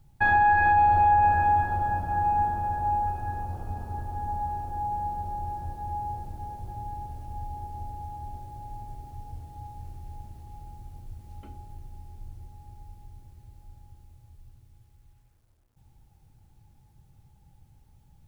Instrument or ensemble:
grand piano